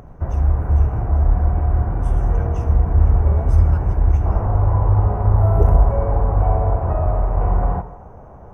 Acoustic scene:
car